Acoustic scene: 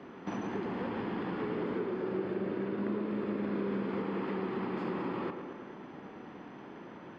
street